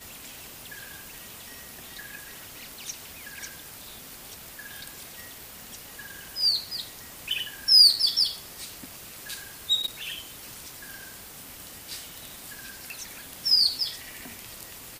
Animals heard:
Mocking Cliff-Chat, Red-fronted Tinkerbird